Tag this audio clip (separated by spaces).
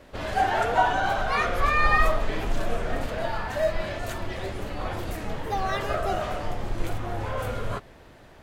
Animals chatting deck dining dishes Farm-yard jolly Livestock OWI Peaceful people plates play Play-ground silverware